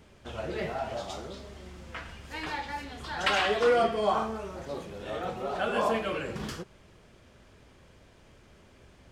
Interior Bar 2
Ambience inside a Spanish Bar